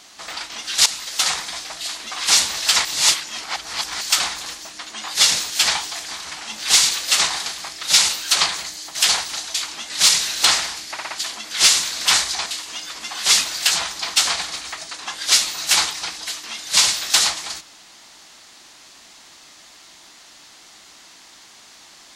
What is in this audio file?
Working a Loom
This is the sound of a young woman working on a loom at the back of a small textiles shop in Bath, England. Struck by the sound pouring out of the open door on a sunny day as I walked by, I decided to ask if she'd mind if I recorded her at work.
LOOM, MACHINERY, TEXTILES, WEAVING